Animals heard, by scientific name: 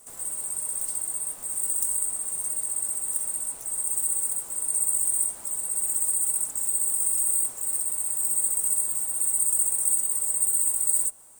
Tettigonia viridissima